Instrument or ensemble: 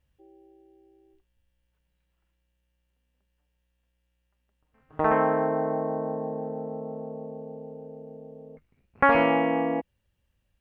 electric guitar